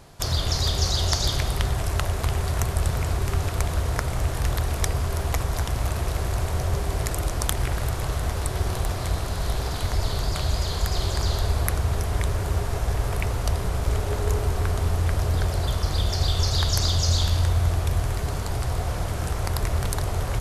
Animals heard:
Ovenbird